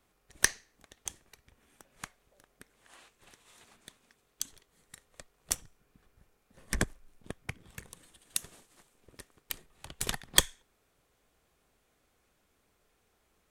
umbrella clicks and clacks
A sound of an umbrella handle expanding and retracting, making clicking sounds.
Great for Foley and sound design.
Recorded with a Tascam TM-80 in a non sound proofed room, without an anti-pop filter.
The umbrella was fairly close from the mic during recording.
The post-processing was minor, just an EQ to cut out some of the superfluous low frequencies.
You can mention me if you like to, or give a link to the project containing this sound, but that's totally up to you.
clack, click, close, closing, expand, expanding, foley, handle, metal, open, opening, retract, retracting, umbrella